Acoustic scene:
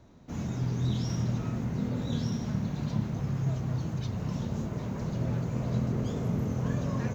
park